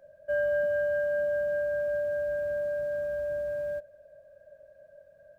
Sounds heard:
bell